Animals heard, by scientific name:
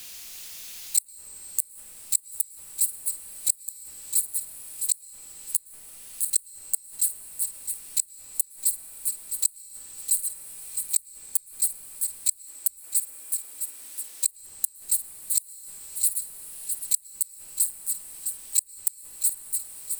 Eupholidoptera megastyla